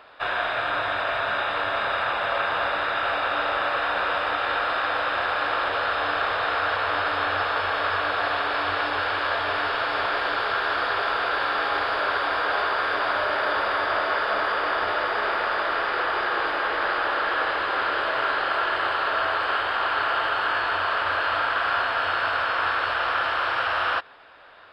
Ambience 11. Part of a collection of synthetic drones and atmospheres.
ambient, atmosphere, drone